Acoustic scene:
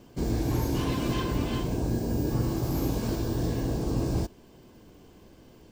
elevator